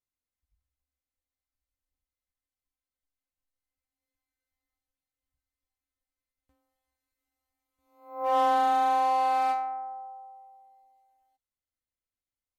getting feedback from something, not sure what.